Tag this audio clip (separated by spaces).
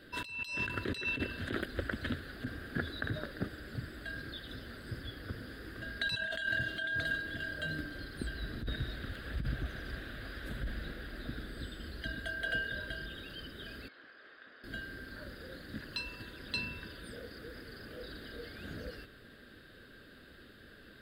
campana vaca bell cow vacas ring campanilla bells